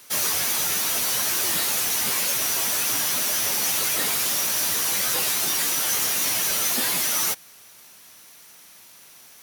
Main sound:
cough